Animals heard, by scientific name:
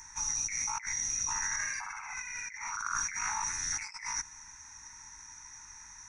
Dendropsophus minutus, Phyllomedusa sauvagii, Physalaemus albonotatus, Pithecopus azureus, Scinax fuscovarius